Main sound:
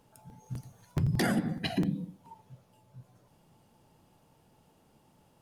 cough